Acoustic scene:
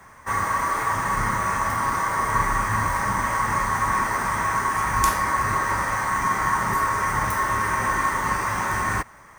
restroom